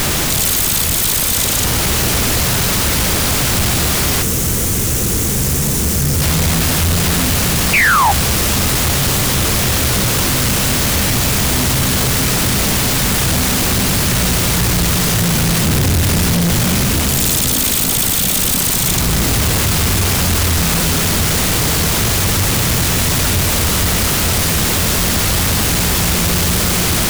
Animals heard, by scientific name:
Conocephalus fuscus